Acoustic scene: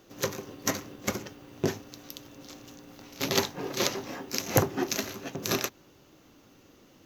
kitchen